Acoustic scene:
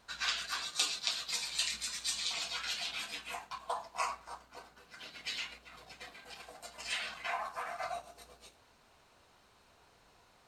restroom